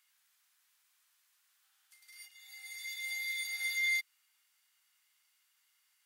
Vibraphone Bow F-F
Up close recording of me bowing a vibraphone up the chromatic scale from F to F, accordingly. I used a Zoom H4n along each of the bars. If you want higher pitches, check out 'Crotales Bow C-C' in the pack.
Bar, Bell, Bow, Bowing, Chromatic, Creepy, High, Horror, Instrument, Musical, Notes, Percussion, Pitch, Scale, Scary, Screech, SFX, Suspense, Vibe, Vibraphone